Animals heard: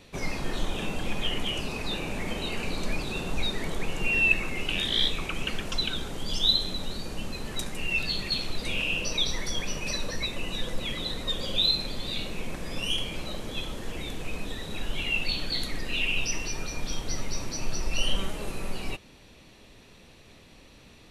Apapane